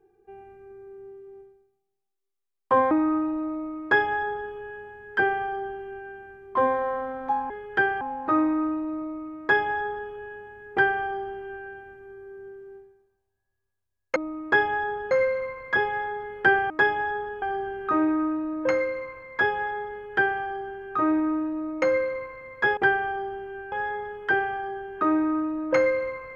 Sad piano
This was created when I was messing around in garageband on Ipad.